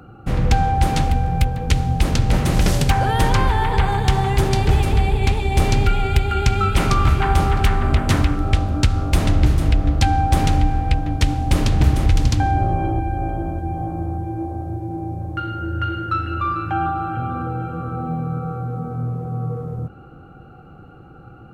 Heroes of the Moon
This is one of my better creations out here!
But i think you a deserve this wonderfull piece
I created this whole song with LogicX and several plugins and sample library
I own all content in this song so im free to give it away for free!
Alien, Aliens, ambient, Cello, cinematic, Electronic, Game-Creation, Hyperdrive, Instrument, movie, Noise, Orchestra, Outer, Outer-Space, Phaser, Sci-Fi, SciFi, song, Space, Spaceship, Spook, Violin, Warp